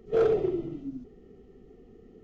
ghost scream woosh
low rate sigh